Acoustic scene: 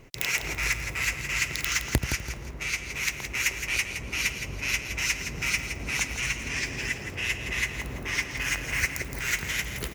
park